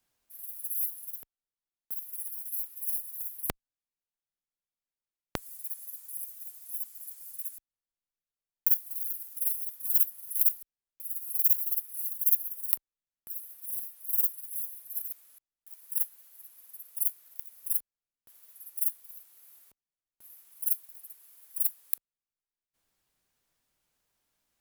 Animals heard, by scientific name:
Pholidoptera griseoaptera